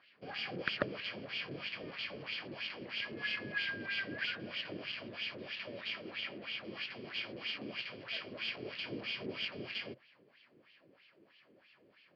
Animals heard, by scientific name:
Cicada orni